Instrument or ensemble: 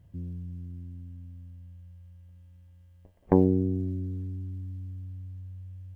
electric guitar